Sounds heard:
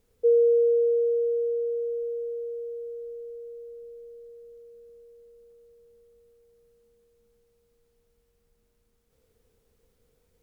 mallet percussion, percussion, musical instrument, music